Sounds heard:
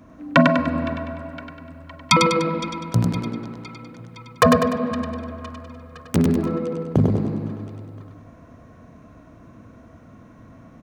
keyboard (musical), musical instrument, music